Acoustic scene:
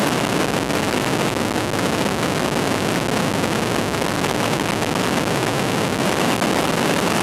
car